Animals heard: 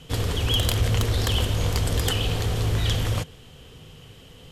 Red-eyed Vireo, White-breasted Nuthatch